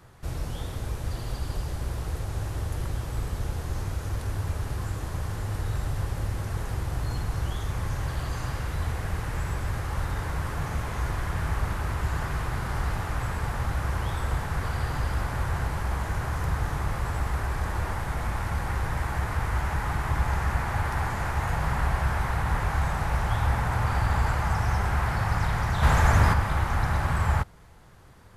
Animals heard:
Eastern Towhee, unidentified bird